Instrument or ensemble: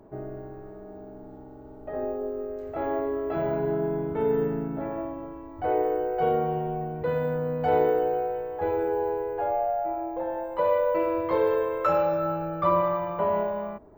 solo piano